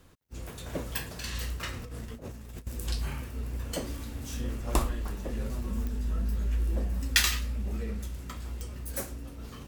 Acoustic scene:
restaurant